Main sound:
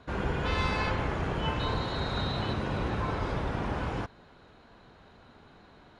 horn honk